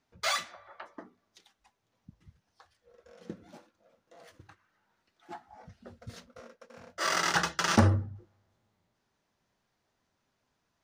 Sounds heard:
door open close, footsteps